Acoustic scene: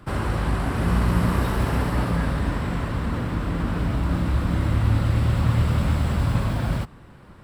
residential area